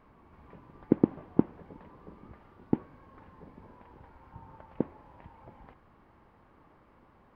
A couple recordings spliced together. Some police sirens in the background. Recorded with Zoom H6 in a suburban neighborhood.